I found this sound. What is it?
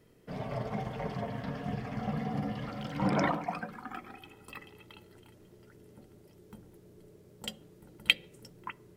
Water draining
Water going down a sink drain.